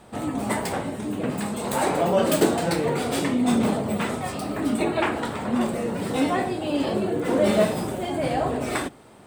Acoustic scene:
restaurant